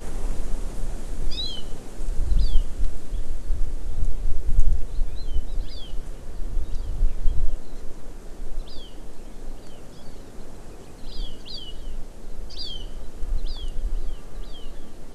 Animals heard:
Hawaii Amakihi